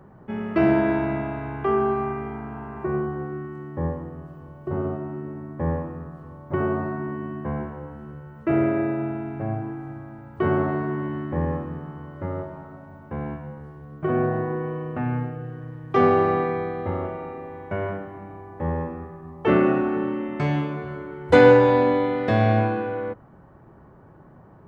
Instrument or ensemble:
solo piano